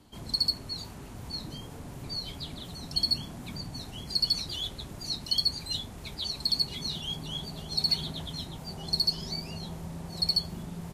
The sound of crickets and goldfinches in the sunflowers in late summer.
ambiance, birds, car, crickets, field-recording, goldfinch, insects, nature, summer, sunflowers